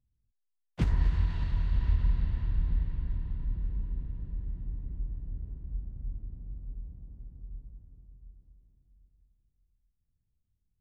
Great for Halloween.
Halloween, impact, sound